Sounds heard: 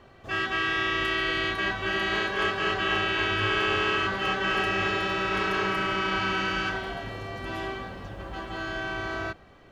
alarm, truck, motor vehicle (road), vehicle